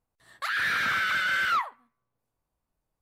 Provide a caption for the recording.
Scream RM
agony, anger, fear, girl, horror, pain, painfull, scream, screaming, shouting, woman, women, yelling